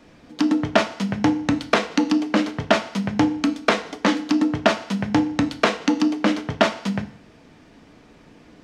Remix Congas
Cool Conga Fill at 123 BPM
auxillary, beat, drum, india, kit, percussion, snickerdoodle